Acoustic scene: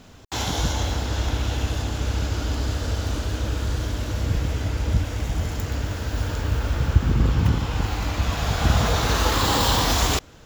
street